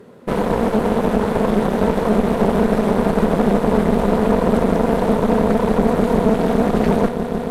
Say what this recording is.
Kenwood Kettle Boiling
Boiling Kettle
Recorded on an iPhone 4S with a Tascam iM2 Mic using Audioshare App
Kettle, Tascam-iM2